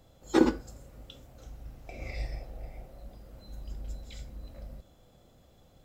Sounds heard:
cutlery dishes